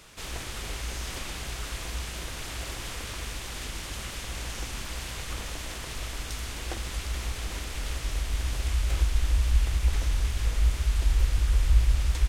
Thunder and Rain 1
Rain, Storm, Thunder